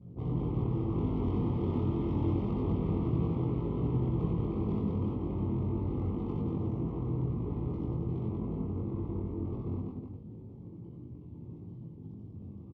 One of a series I recorded for use in videao soundtacks.